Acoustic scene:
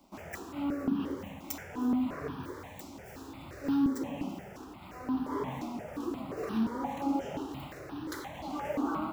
subway station